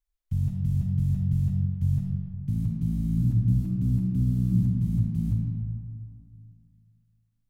bassline i made for jelly makes me happy